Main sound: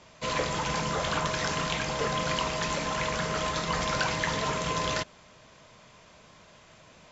pump